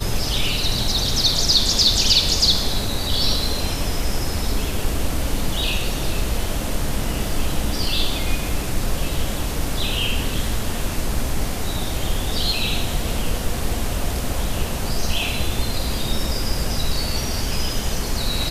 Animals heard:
Eastern Wood pewee, Ovenbird, Red-eyed Vireo, Winter Wren